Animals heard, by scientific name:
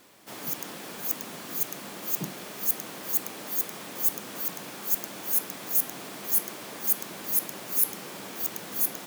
Hexacentrus unicolor